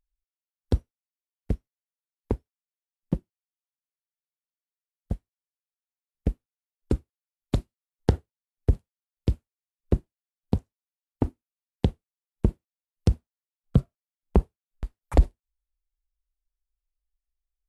Pasos completamente limpios, sin ruidos de fondo ni cosas extrañas.
Clean sound of footsteps with shoes, no background noises.
Recorded with my Zoom H4n